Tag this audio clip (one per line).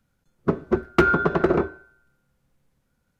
cup
mag